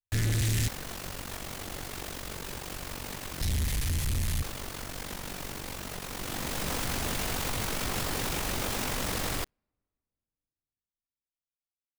Guitar Nylon Open - B4
Nylon string guitar, plucked open string.
nylon-string, pluck, plucked, stereo